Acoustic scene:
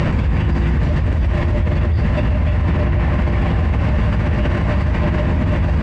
bus